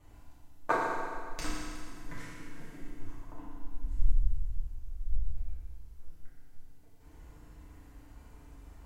rock thrown off steep rocky cliff near Iron lakes just south of yosemite.